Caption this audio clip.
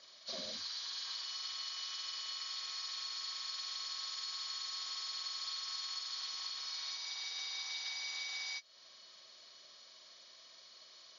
This is weird spooky alien stuff, made with my voice, audio edited and some weird midi stuff.